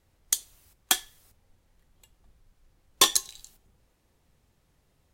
Snapping a metal can's...whatever it's called off. Lol.